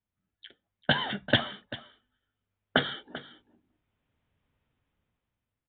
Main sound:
cough